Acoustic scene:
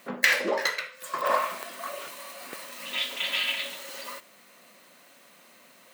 restroom